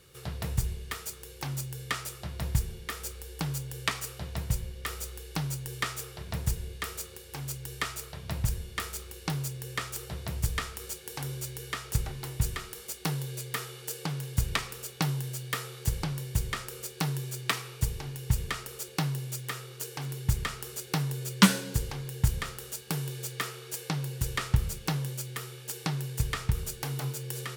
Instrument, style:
drum kit, afrocuban